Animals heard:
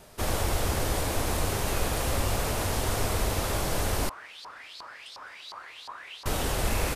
Orange-crowned Warbler